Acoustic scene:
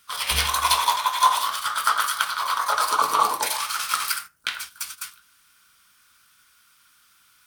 restroom